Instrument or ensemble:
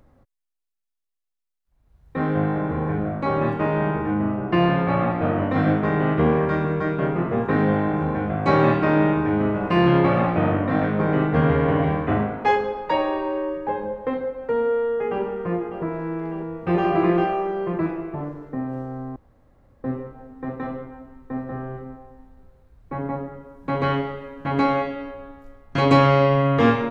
solo piano